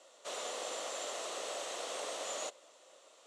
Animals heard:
Golden-crowned Kinglet